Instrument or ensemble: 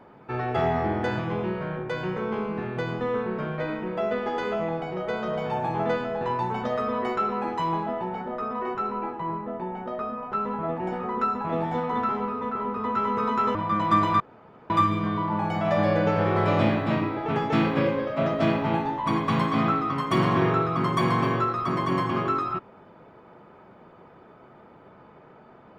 solo piano